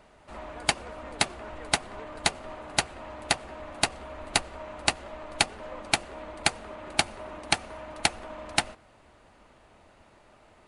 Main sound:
hammer